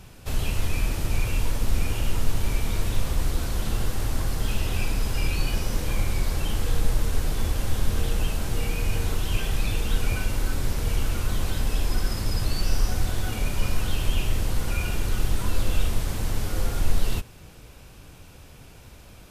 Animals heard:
American Robin, Black-throated Green Warbler, Canada Geese, Red-eyed Vireo